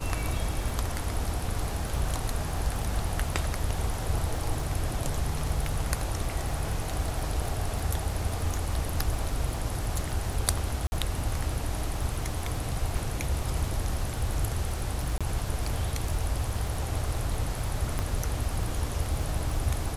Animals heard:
Wood Thrush